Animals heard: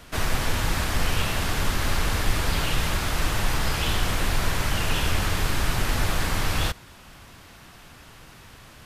Red-eyed Vireo